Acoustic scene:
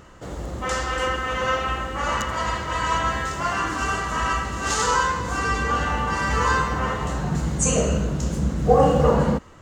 subway station